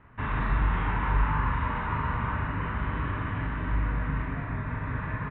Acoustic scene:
street